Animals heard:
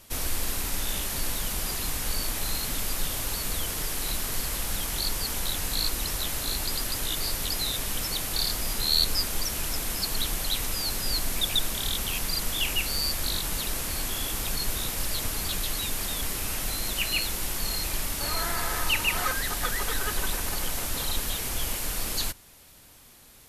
Erckel's Francolin, Eurasian Skylark